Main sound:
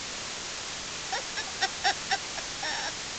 laughter